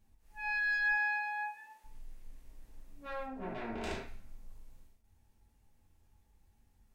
door creak 3
door creaking
recorded with a EDIROL R-09HR
original sound, not arranged
house, creak